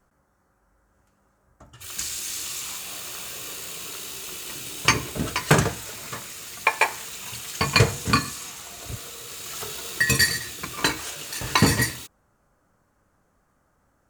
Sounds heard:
cutlery dishes, running water